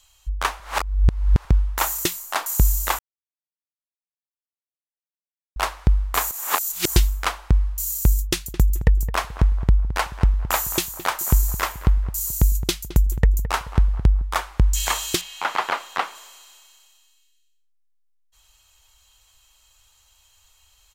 Description: A hyphy "gritty & pounding" rythm.
BPM : 110 (same as Crunk)
Type : Rythm
Made for fun.
I'm not entirely sure this is hyphy.